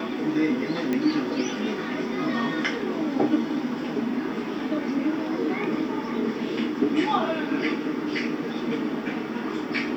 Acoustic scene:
park